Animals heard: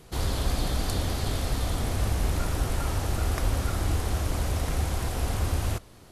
American Crow, Ovenbird